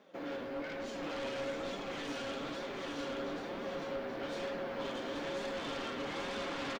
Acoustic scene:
bus